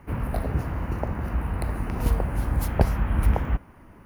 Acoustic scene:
residential area